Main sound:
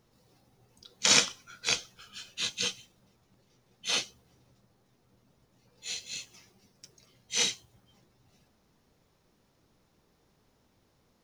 sniff